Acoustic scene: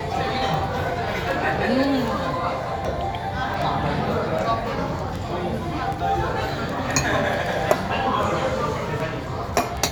restaurant